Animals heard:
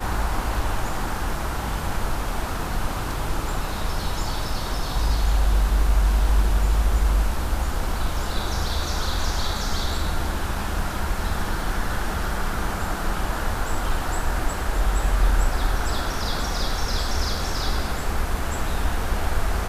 Ovenbird, Unknown